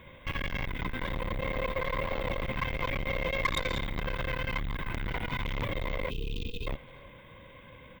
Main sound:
mosquito